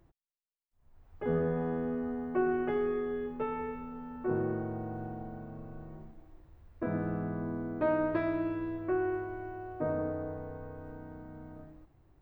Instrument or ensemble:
solo piano